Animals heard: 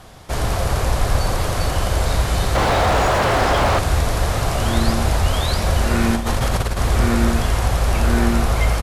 Northern Cardinal, Song Sparrow